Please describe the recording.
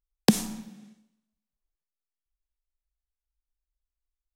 Snare Of God Drier 012
drum, drumset, kit, pack, realistic, set, snare